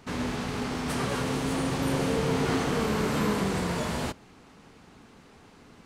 20211013 PlGerhard Traffic Nature Humans Quiet
Urban Ambience Recording at Pl. Robert Gerhard, by Centre Civic Bon Pastor, Barcelona, October 2021. Using a Zoom H-1 Recorder.